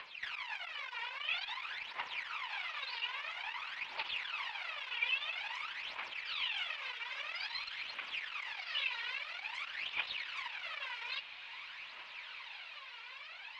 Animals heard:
Broad-winged Hawk, Red-eyed Vireo